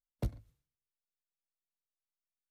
Varied hits on materials in my basement - cardboard boxes, a treadmill, wooden table, etc...most of the sounds from this pack were extracted from a recording of me striking said objects with my palm.
Because of proximity effect, I found some of these to be useful for the sound of an object hitting the ground.
noise, wood, foley, floor, tap, tall, 2x4, thud, drop, thap, impact, ground